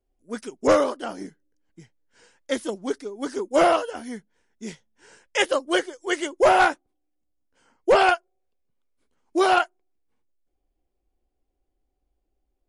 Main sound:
singing